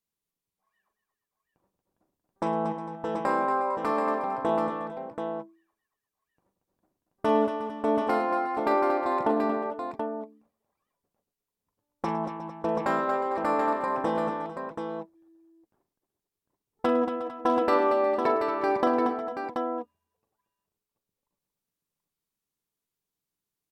slightly distorted blues guitar 12 bar